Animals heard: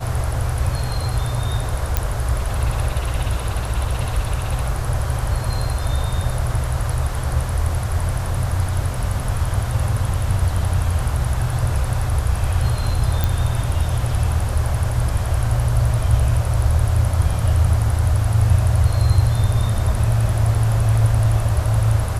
Black-capped Chickadee